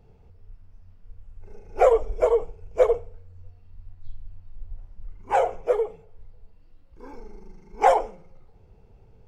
Cão latindo (forte)
Cachorro latindo (forte).
barking, cachorro, latido